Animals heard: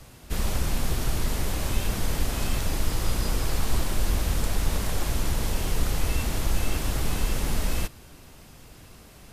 Red-breasted Nuthatch, Yellow-rumped Warbler